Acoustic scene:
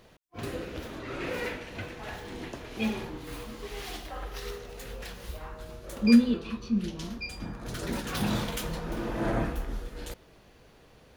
elevator